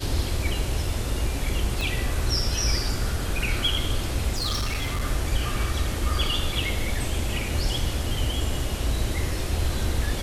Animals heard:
American Crow, Gray Catbird, Ovenbird